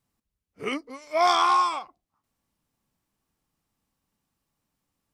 Shout.
Recorded for some short movies.